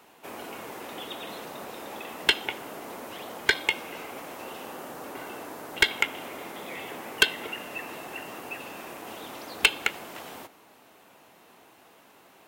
Metso, soidin, kevät / A capercaillie having a display in the spring, making sounds, flapping wings, some birds faintly in the bg
Metso soitimella, tyypillisiä soidinääniä, siipien lyöntiä. Taustalla vaimeasti rastas ja tuulen huminaa.
Paikka/Place: Suomi / Finland / Enontekiö
Aika/Date: 11.04.1994
Soidin, Tehosteet, Lintu, Field-Recording, Nature, Capercaillie, Finland, Bird, Yleisradio, Capercailzie, Spring, Metso, Display, Yle, Linnut, Finnish-Broadcasting-Company, Soundfx, Suomi, Luonto, Birds